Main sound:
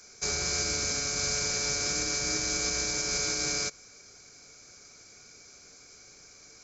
pump